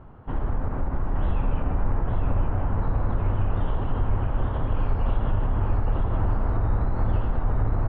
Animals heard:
Eastern Wood pewee, Red-eyed Vireo, Scarlet Tanager